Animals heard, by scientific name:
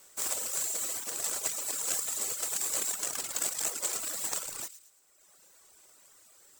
Leptophyes punctatissima